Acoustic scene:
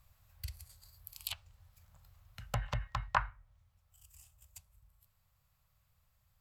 kitchen